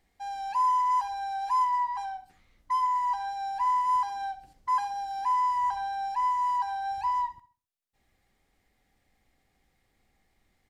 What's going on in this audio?
Sirène police
Police car siren made with flute.